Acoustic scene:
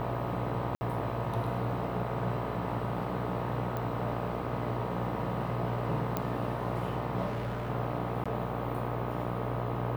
elevator